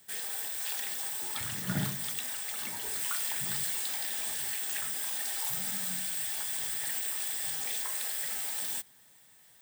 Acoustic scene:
restroom